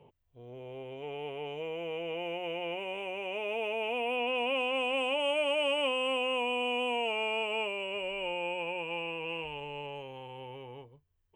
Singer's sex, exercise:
male, scales